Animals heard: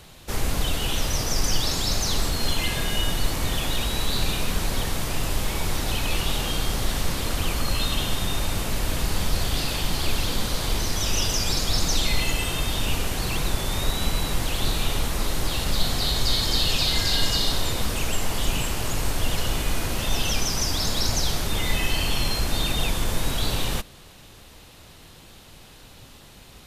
Black-capped Chickadee, Blackburnian Warbler, Chestnut-sided Warbler, Eastern Wood pewee, Ovenbird, Red-eyed Vireo, Wood Thrush